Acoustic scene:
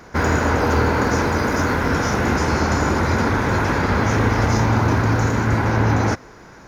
street